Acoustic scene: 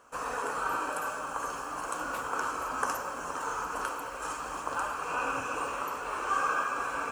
subway station